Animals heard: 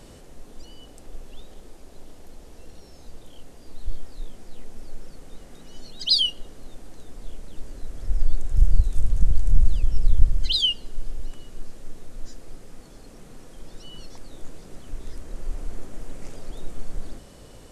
Eurasian Skylark, Hawaii Amakihi